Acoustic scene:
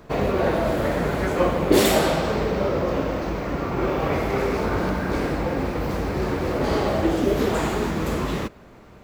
crowded indoor